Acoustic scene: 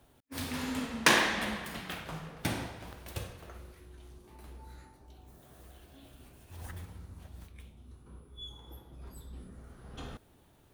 elevator